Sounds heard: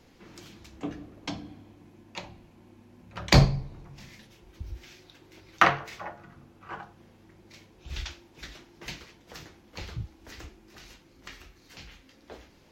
door open close, footsteps